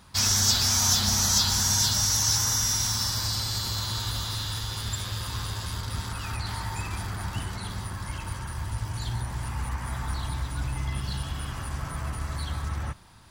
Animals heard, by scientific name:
Neotibicen pruinosus